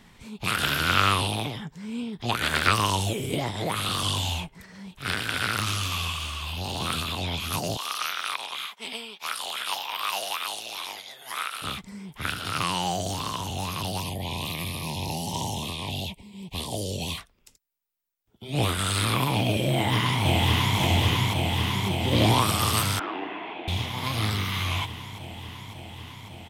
Solo Zombie 4
Single groaning zombie. Syncs at 08.24.14.
dead-season, groan, horror, monster, solo, undead, voice, zombie